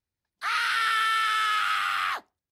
A sample horror-scream sound.
terror, scream, 666moviescreams, film, scary, horror